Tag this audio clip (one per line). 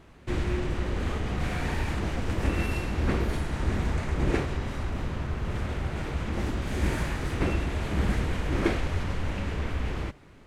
locomotive
train
metallic
metal
cityscape
field-recording